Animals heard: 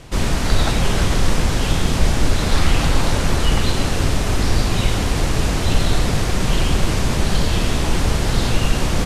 Red-eyed Vireo